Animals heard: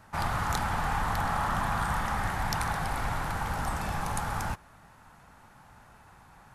Blue Jay